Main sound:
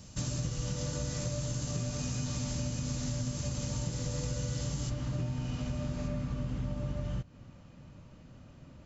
slide rail